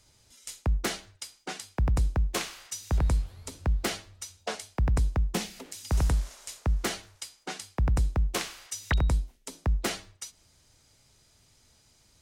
Created in Hydrogen and Korg Microsampler with samples from my personal and original library.Edit on Audacity.
kick, library, sample, pattern, hydrogen, edm, beat, bpm, loop, groove, drums, fills, korg, free, dance